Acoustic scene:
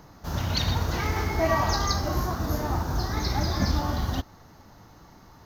park